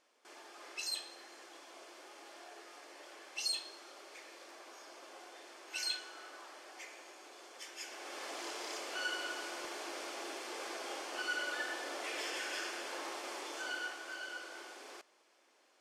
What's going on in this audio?
High-pitched calls from a Black-necked Aracari, with other birds including a toucan in the background. Recorded with a Zoom H2.